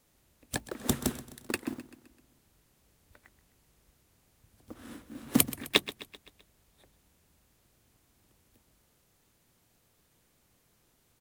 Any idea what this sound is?
CAR-GEARSTICK, Volkswagen Golf GLE 1.8 Automatic, changing gears with gearstick, different changes, engine off-0001
Part of Cars & other vehicles -pack, which includes sounds of common cars. Sounds of this pack are just recordings with no further processing. Recorded in 2014, mostly with H4n & Oktava MK012.
Volkswagen, car, stick-shift, vehicle, automatic, gearstick